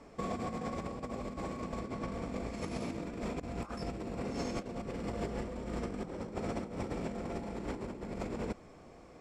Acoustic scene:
subway